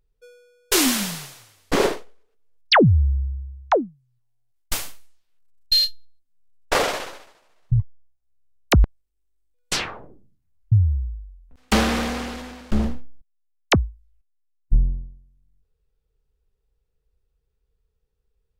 PULSE2 ANALOGUE DRUM SAMPLE CHAIN x 16
SAMPLE CHAIN for octatrack
octatrack, SAMPLE